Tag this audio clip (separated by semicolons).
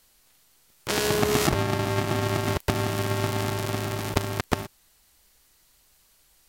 mic; coil; emf